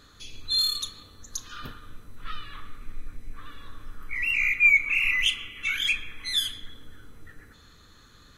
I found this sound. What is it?
Early morning birdsong in Edinburgh, Scotland
This is some very early morning birdsong that I recorded out of my bedroom window at around 4 AM in Edinburgh, Scotland. Not sure what birds these are!
Recorded with TASCAM DR-05.
early, morning, birdsong, field-recording, edinburgh